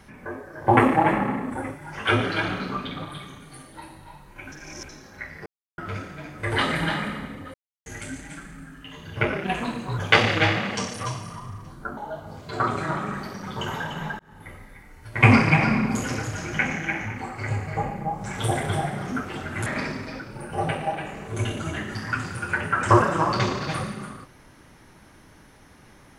water in hell
Gently shaking a big bottle of water. processing: echo, reverb.
hell, water